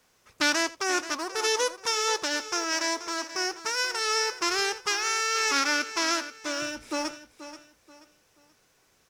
My little aaaaaaaaaaaaaaaaaa
kazoo, MLP-song